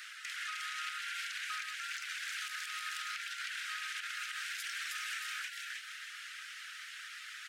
BULLDOZER EXCAVATOR Working
BULLDOZER EXCAVATOR BULL DOZER BACKHOE CONSTRUCTION debris removal BACKUP BEEP, good stereo recording of debris being removed.
EXCAVATOR, workers, debris, BEEP, BACKHOE